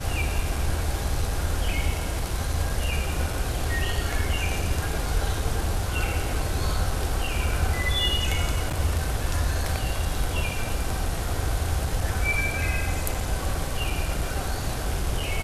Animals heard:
Baltimore Oriole, Red-eyed Vireo, Wood Thrush